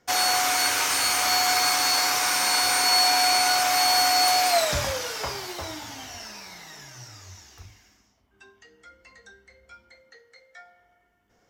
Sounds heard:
phone ringing, vacuum cleaner